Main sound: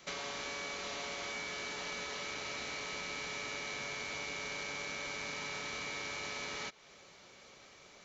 pump